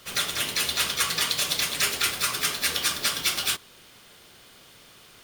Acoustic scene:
restroom